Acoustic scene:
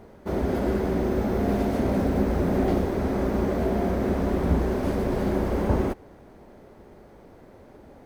subway